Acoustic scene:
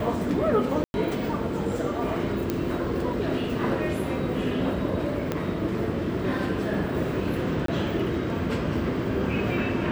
subway station